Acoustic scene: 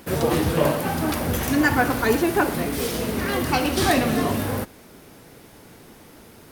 restaurant